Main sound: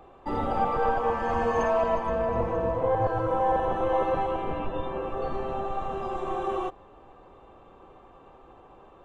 singing